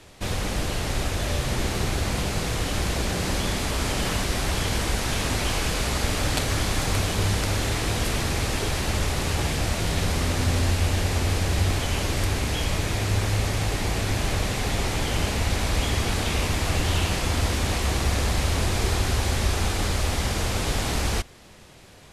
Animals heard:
Scarlet Tanager